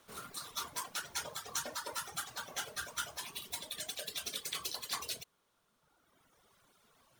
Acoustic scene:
restroom